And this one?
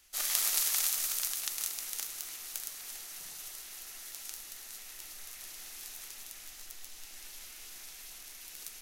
Sizzling drops of water in a pan